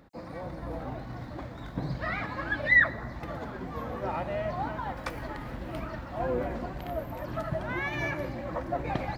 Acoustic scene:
park